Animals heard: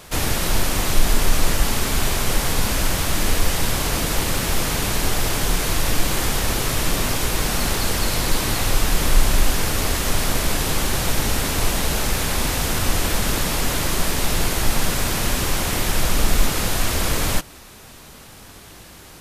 Yellow-rumped Warbler